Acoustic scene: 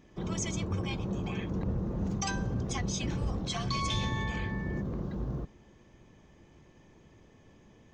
car